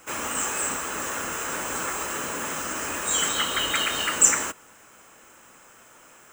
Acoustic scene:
park